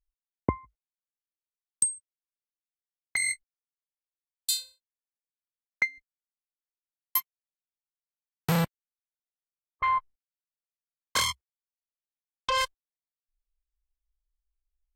Digital UI Buttons Errors Switches Sounds (gs)
Set of digital electronic user interface (also errors and 1 count with acceleration) sounds, synthesized with synthesizer)